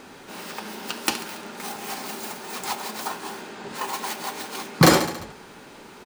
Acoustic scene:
kitchen